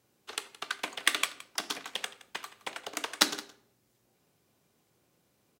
sounds of typing on a keyboard